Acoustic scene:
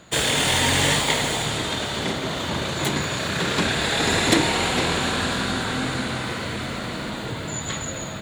residential area